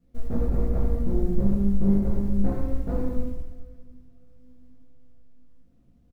this is a marimba loop which i made (surprise, surprise) with fruity loops.